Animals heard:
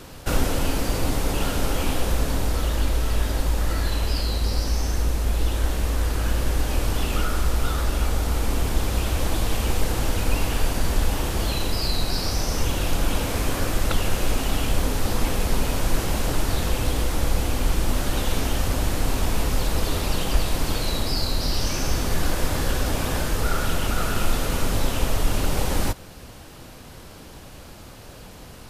American Crow, Black-throated Blue Warbler, Ovenbird, Red-eyed Vireo